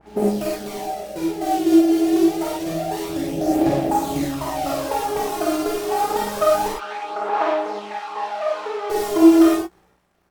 Dramatic Uprising Pulse Ambience
Here is a super intense uprising pulsing ambience sound effect. Can be used for a wide variety of scenes for a piercingly intense atmosphere.
intense, atmosphere, terrifying, film, uprising, action, suspense, suspence, rise, ambience, sinister, up, drama, creepy, pulse, wild, growl, music, ambiance, dramatic, rising, horror, pulsing, thrill